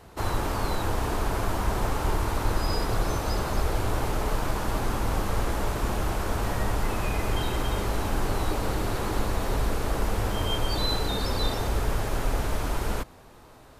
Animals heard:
Black-throated Blue Warbler, Hermit Thrush